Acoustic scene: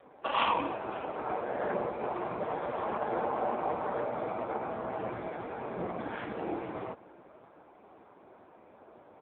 elevator